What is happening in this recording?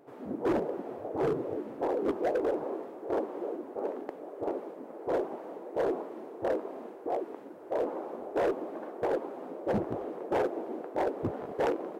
I had a request to upload the entire recording that also includes my wife's heartbeat mixed with my child's. Here it is!